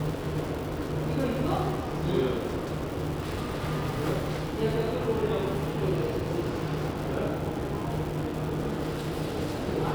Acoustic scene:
subway station